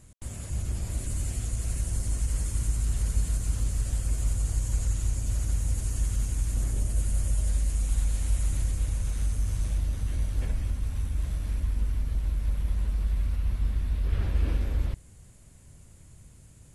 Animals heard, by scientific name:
Neotibicen linnei